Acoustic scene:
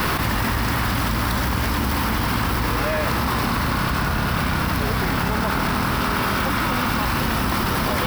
street